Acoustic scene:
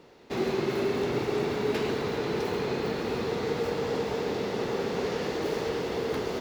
subway station